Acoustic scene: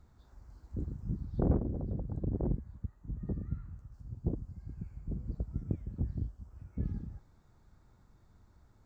park